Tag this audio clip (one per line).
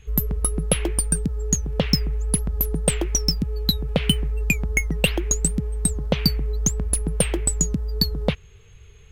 rythms
electro
clavia
synth-beat